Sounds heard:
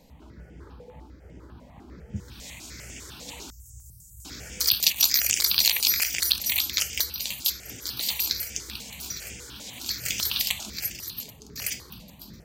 keychain, running water